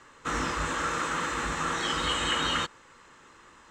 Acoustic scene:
park